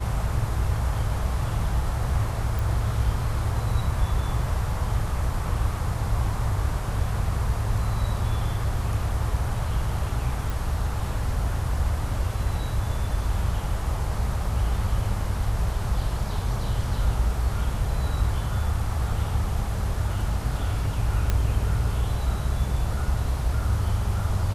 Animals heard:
Black-capped Chickadee